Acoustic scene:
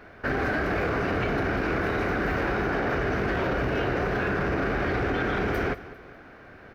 subway